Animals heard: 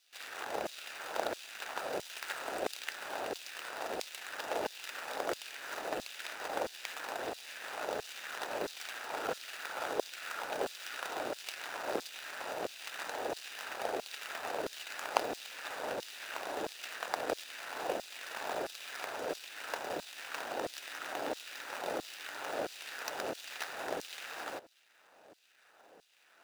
American Crow, Unknown